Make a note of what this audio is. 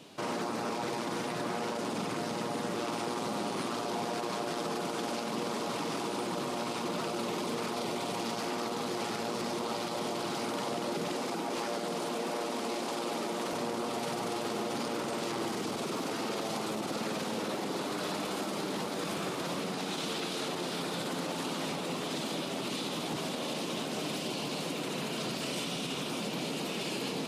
A helicopter gradually coming closer and then cutting the engines.
Helicopter, Flight, Aircraft, Chopper, Plane